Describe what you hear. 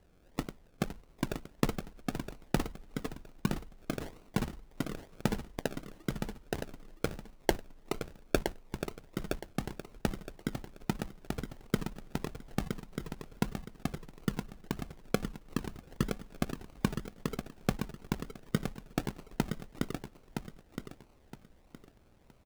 Concrete Footsteps
Me walking as intensively as I can on the concrete floor of my garage in big boots. Intermittent sounds of cars and me struggling to breathe do leak through slightly but the sound is pretty clean overall if you're looking for a pronounced, stompy sound.
footstep, concrete, steps, foley, gritty, stone, pavement, walk, running, walking, boots, footsteps, step